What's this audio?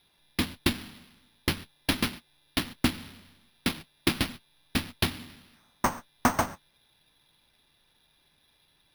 snare line done with a mam adx-1. played by a midisequence by a mam sq-16.